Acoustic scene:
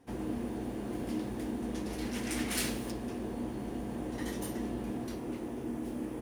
cafe